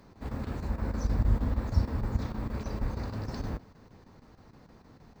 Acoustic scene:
residential area